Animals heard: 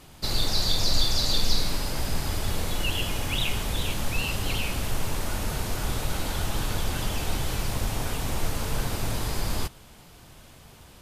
Ovenbird, Pine Warbler, Scarlet Tanager